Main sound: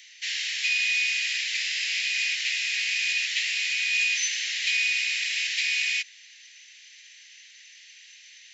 slide rail